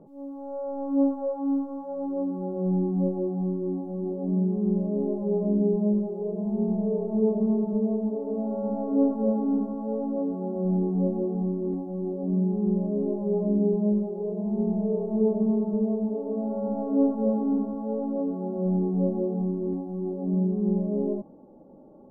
FM pad
A little loop of a pad in a volca FM synth, 120BPM.
ambiance, digital, electronic, fm-synth, fm-synthesizer, korg, pad, synth, synthesizer, volca, volca-fm